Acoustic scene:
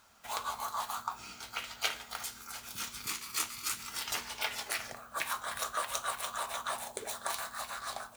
restroom